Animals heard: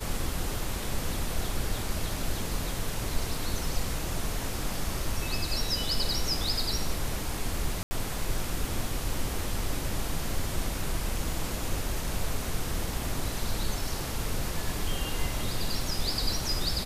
Common Yellowthroat, Hermit Thrush, Magnolia Warbler, Ovenbird